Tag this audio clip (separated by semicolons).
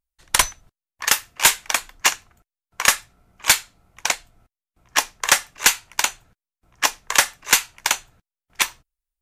Bolt; Nagant; Action; Reload; Load; Mosin; Rifle